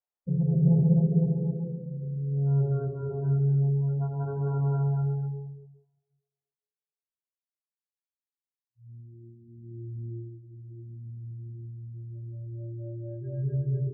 A little recording I made, as the reeds of my first bass duduk begin to open for me a bit.
armenian, duduk